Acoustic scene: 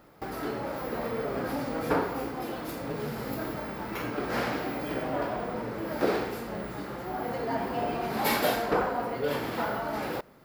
cafe